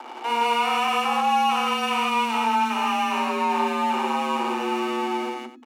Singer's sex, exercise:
male, scales